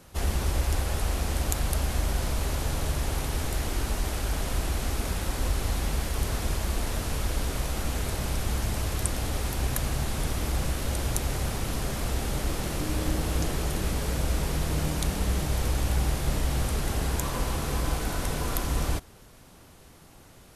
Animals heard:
Canada Goose